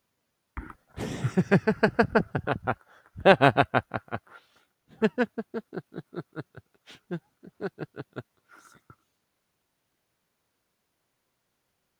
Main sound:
laughter